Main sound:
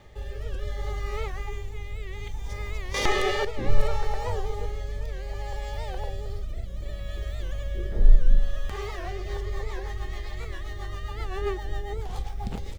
mosquito